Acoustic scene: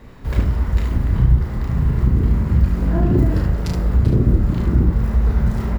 residential area